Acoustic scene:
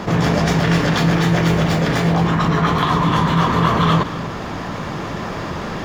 restroom